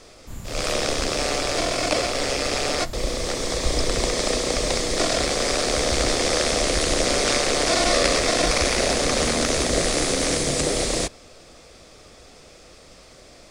fizzy water
First I used an iPad to make a video recording (with sound) of a glass of sparkling water. Then I played that back on the iPad and recorded it with a Zoom H2. Cleaned it all up in Audacity.
carbonation, effervescence, fizzy, liquid, water